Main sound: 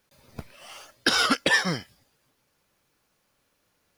cough